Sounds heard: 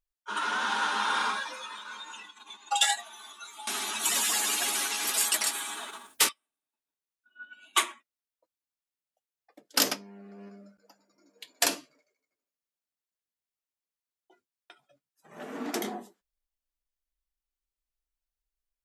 coffee machine, wardrobe drawer open close